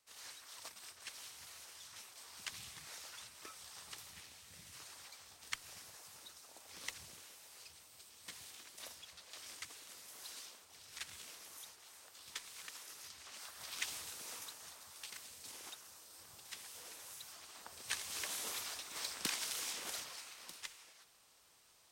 Hiihto, sukset, luisteluhiihto / Cross-country skiing, freestyle, fibreglass skis
Hiihtoa luistellen, vapaalla tyylillä, lasikuitusuksilla leudossa pakkasessa.
Paikka/Place: Suomi / Finland / Lohja
Aika/Date: 09.01.1989
Cold, Field-Recording, Finland, Finnish-Broadcasting-Company, Lumi, Pakkanen, Snow, Soundfx, Sports, Suomi, Talvi, Tehosteet, Urheilu, Winter, Yle, Yleisradio